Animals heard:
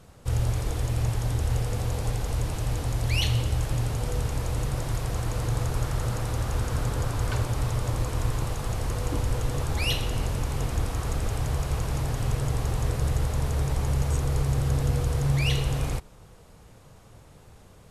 Great Crested Flycatcher